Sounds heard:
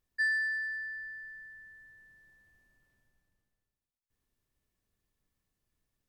marimba and xylophone, mallet percussion, percussion, musical instrument, music